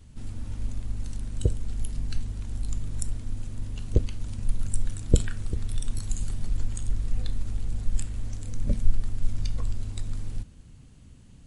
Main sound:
fire